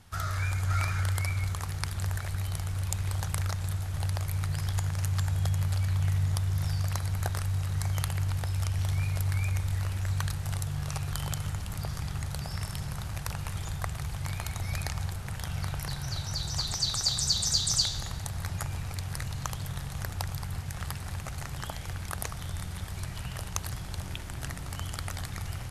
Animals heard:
American Crow, Gray Catbird, Ovenbird, Tufted Titmouse